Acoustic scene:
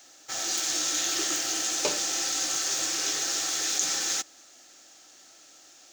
restroom